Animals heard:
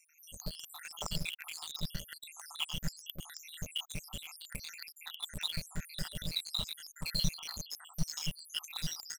Eastern Wood pewee, Red-eyed Vireo, Winter Wren